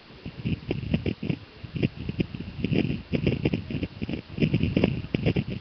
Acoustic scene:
park